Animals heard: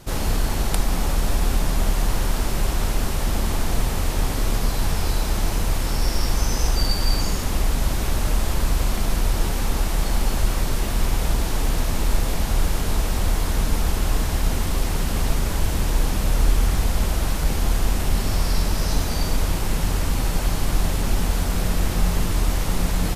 Black-throated Blue Warbler, Black-throated Green Warbler